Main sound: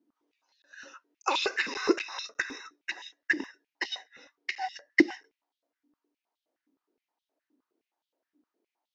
cough